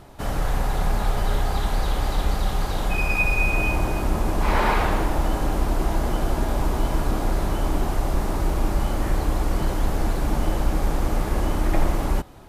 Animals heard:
Common Yellowthroat, Ovenbird, Unknown